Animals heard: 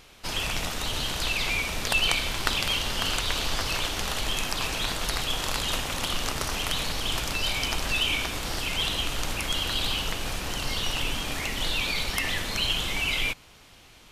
American Robin, Red-eyed Vireo, Rose-breasted Grosbeak